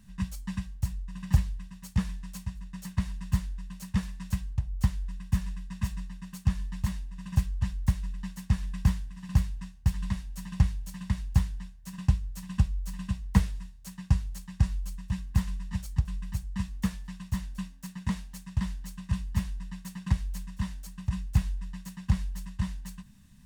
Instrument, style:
drum kit, jazz